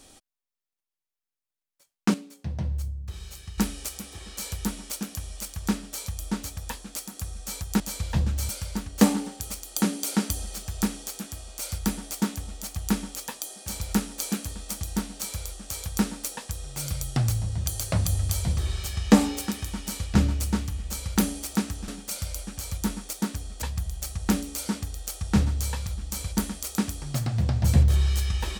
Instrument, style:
drum kit, jazz